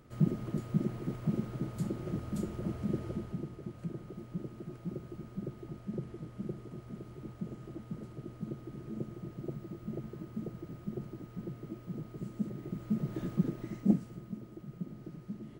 Sounds leading up to the birth of a baby recorded with DS-40.